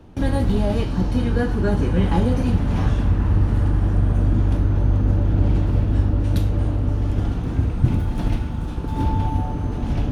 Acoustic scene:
bus